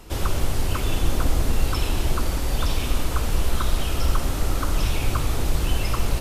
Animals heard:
Red-eyed Vireo, Unknown Mammal